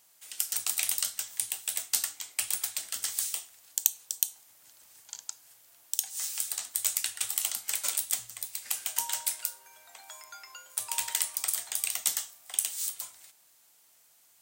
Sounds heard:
keyboard typing, phone ringing